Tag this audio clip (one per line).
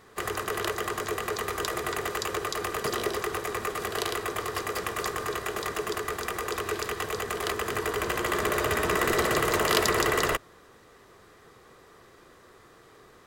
70s
80s
8mm
90s
cine
cinema
coil
electric
film
home
lamp
light
loop
mechanical
movies
projection
projector
speed
start
stop
super8